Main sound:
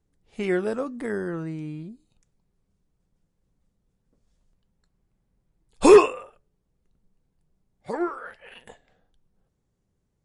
speech